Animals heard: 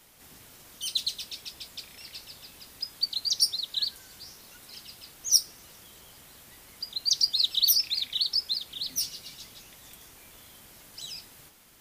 Red-faced Crombec, Red-headed Weaver, Speckled Mousebird